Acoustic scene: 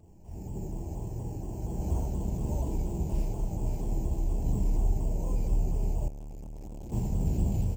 bus